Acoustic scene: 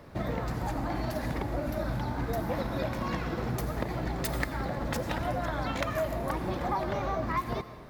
park